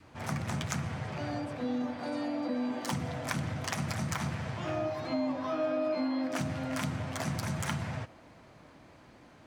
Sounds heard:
organ, keyboard (musical), musical instrument, music